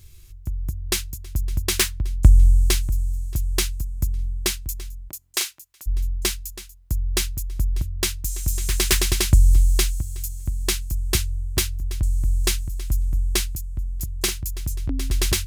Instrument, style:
drum kit, rock